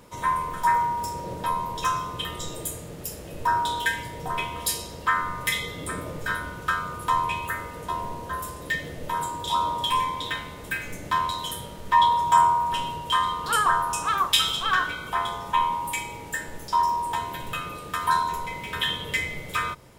Suikinkutsu at Enko-ji
Suikinkutsu (Japanese sound/water-based garden ornament) in the Zen garden at Enko-ji in Kyoto, Japan. Recorded January 2014.